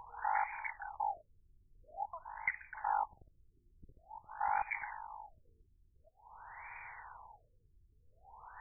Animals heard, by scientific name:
Dendropsophus minutus, Elachistocleis matogrosso, Leptodactylus podicipinus, Physalaemus albonotatus, Physalaemus nattereri, Pithecopus azureus, Scinax fuscovarius